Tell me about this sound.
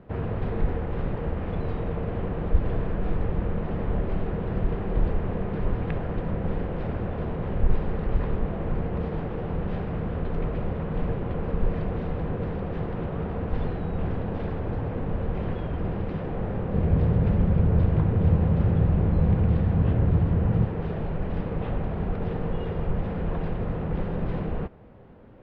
Harbour Seagulls Day
Afternoon in harbour full of fishing boats. You can SOFTLY hear seagulls in the backgorund.
Bay, Engines, Fishing, Harbour, Sea, Seagulls, Ships, Shore, Waves, boats